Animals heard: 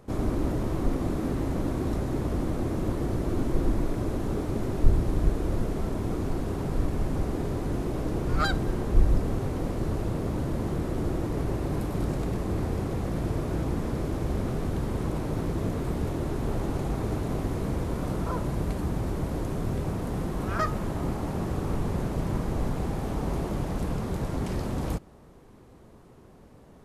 Canada Goose